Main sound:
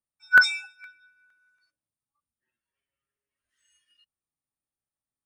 laughter